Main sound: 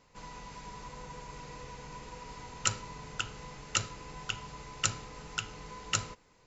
valve